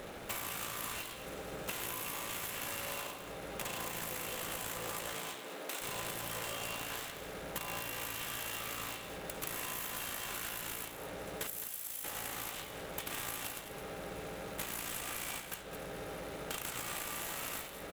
Disk Saw Cuts Alluminium in Workshop
Sounds of alluminium parts cut by rotating disc saw in workshop
Please check up my commercial portfolio.
Your visits and listens will cheer me up!
Thank you.